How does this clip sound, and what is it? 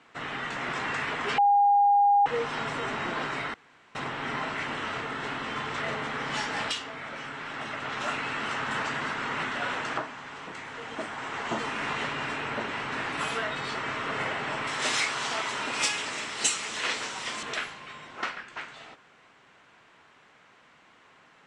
jeleniagora bus020710
02.07.2010: about 9.30. Sobieszow (Jelenia Gora district in the Low Silesia region in south-west Poland). in the bus between two bus-stops (Muflon and Urzad Celny) on the Cieplicka street.
jelenia-gora, punch-ones-ticket, steps, mzk, engine, voices, poland, noise, field-recording, bus-service, sobieszow, people, bus